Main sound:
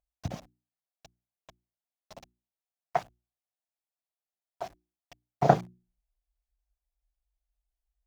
cough